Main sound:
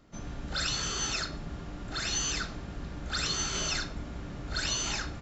slide rail